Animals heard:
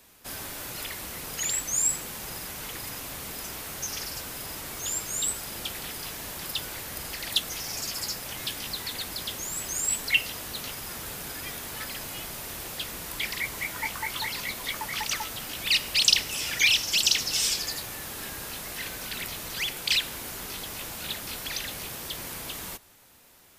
Red-cheeked Cordonbleu, Slate-colored Boubou, White-browed Sparrow-Weaver